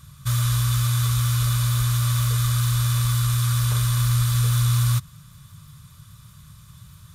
hard disk drive (Seagate, 1999)
Sounds of an old hard disk drive from 1999 (Seagate, Model ST314220A, 14,2 GB). You hear starting of the spinning noise and the heads rumbling when data is read and written. I started a short defragmenting to make the disk noisy.
Recorded with a Roland R-05
computer, defragmenting, disk, drive, hard, hdd, machine, motor, noise, rattle